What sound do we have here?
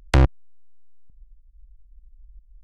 Synth Bass 007
A collection of Samples, sampled from the Nord Lead.